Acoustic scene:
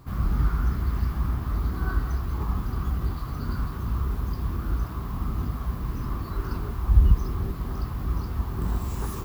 residential area